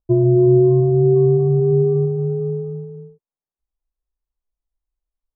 Modified bowl bell sound. pitch shifted up over the length of the tone.
ascending-sound, bells, bell-sequence, bowl-bells, sonic-phrase, temple-bells